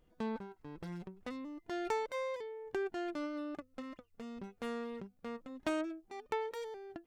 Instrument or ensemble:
acoustic guitar